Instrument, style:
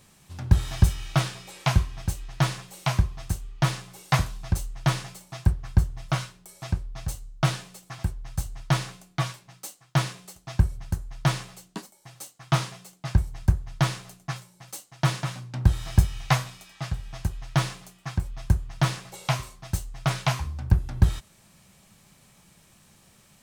drum kit, rock